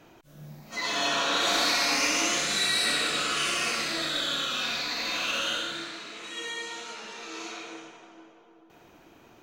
Rusty Spring
Heavily processed VST synth sounds using various phasers, reverbs and filters.